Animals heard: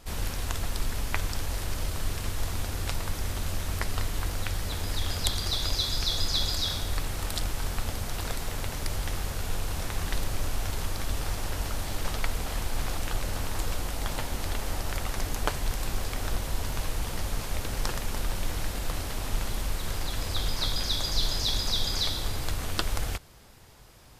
Ovenbird